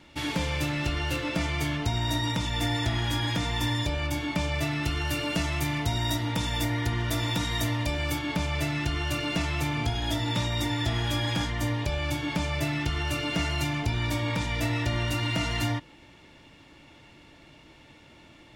Loop Little Big Adventure 06
A music loop to be used in fast paced games with tons of action for creating an adrenaline rush and somewhat adaptive musical experience.
war, music, battle, music-loop, game, gamedev, videogames, videogame, loop, victory, indiegamedev, gaming, games, indiedev, Video-Game, gamedeveloping